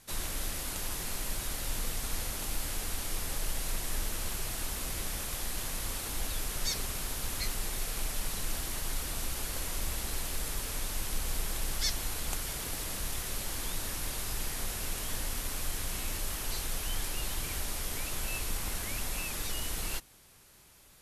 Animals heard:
Hawaii Amakihi, Red-billed Leiothrix